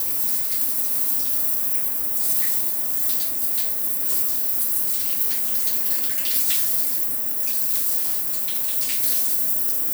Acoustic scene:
restroom